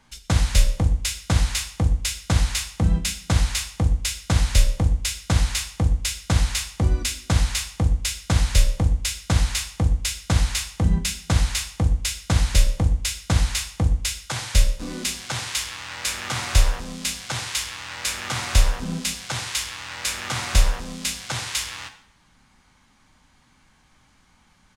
120 bpm 909 House beat pattern
Simple house loop made in FL Studio 11
120, bpm, techno, beat, electro, house, pattern, loop